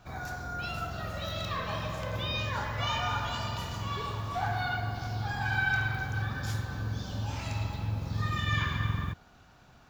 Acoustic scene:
park